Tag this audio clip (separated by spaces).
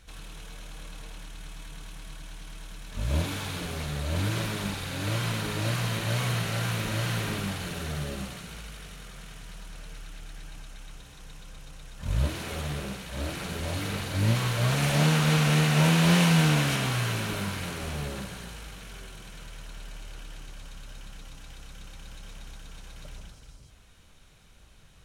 car engine gas